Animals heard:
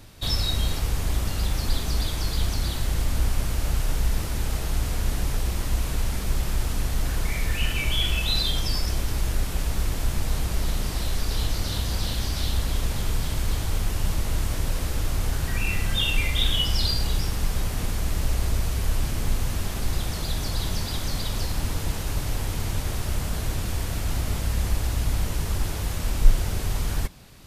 Ovenbird, Swainson's Thrush